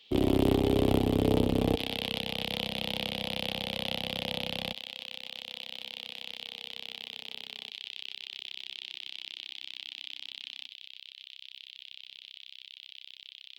VIRAL FX 05 - C1 - SHARP HARMONIC SWEEP with fading high pass
Short sound with quite some harmonic content, a lot of square content, followed by a fading high pass delay. Created with RGC Z3TA+ VSTi within Cubase 5. The name of the key played on the keyboard is going from C1 till C6 and is in the name of the file.
effect, fx, sci-fi, space